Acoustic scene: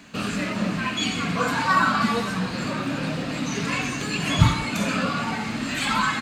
cafe